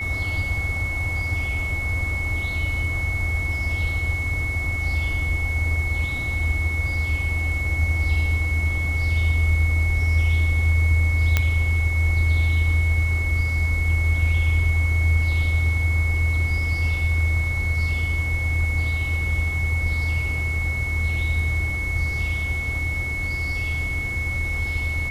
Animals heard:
Red-eyed Vireo